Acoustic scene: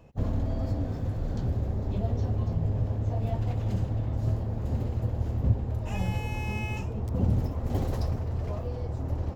bus